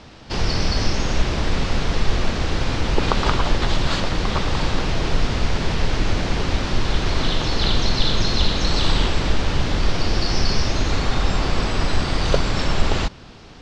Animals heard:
Golden-crowned Kinglet, Northern Parula, Ovenbird, Winter Wren